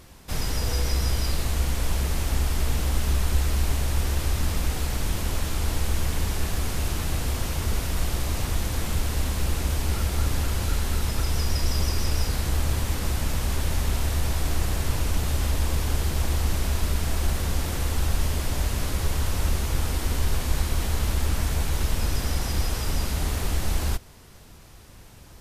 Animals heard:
American Crow, Yellow-rumped Warbler